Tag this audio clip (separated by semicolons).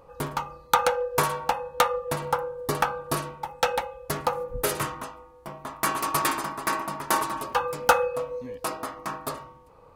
bin; garbage; plate; sheet; trash